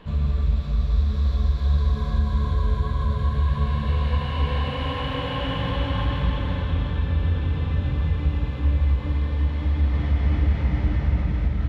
new ambience piece. i like this small section of audio at around 30 seconds in, it's a guitar-like bass sound. hope you dig it. some of those sounds sound like voices but i only used 1 voice sample in this.. the rest are manipulated instruments that sound like voices.